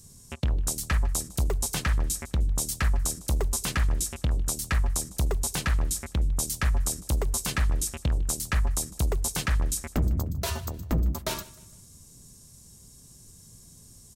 Twisting, Distorting 126bpm 16 Bar
Beat Mix with sample. Let's all do the Twist and Distort!